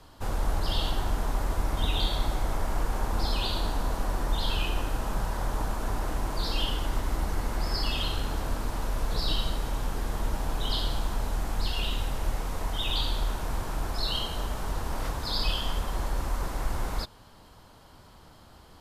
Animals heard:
Red-eyed Vireo